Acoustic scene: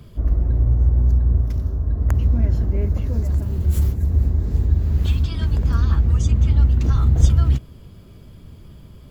car